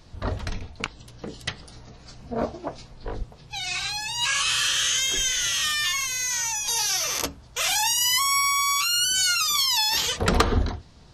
Door Squeak Close
My 100 year old pantry door opening and closing, recorded using an Olympus VN-6200PC digital voice recorder. This is an unedited file. It is very squeaky!
door, squeak, squeaky, squeaky-door